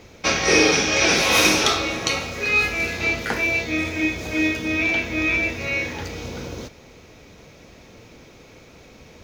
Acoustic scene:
restaurant